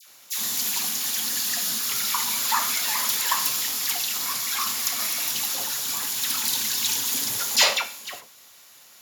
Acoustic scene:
kitchen